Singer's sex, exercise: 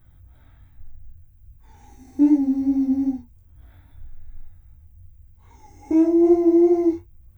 male, long tones